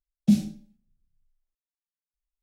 fat snare of god 018
This is a realistic snare I've made mixing various sounds. This time it sounds fatter